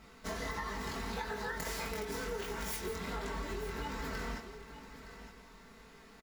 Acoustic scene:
residential area